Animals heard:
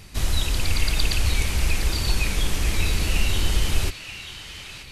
Apapane